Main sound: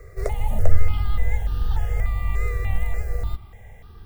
mosquito